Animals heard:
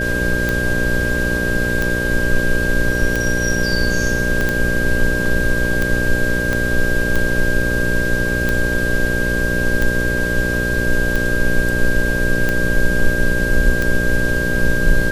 Black-throated Green Warbler